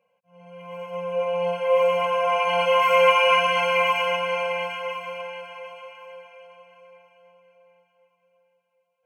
Took a digital sweep, highered the mix and made a big hall. Here's the result. Hope u'll like it.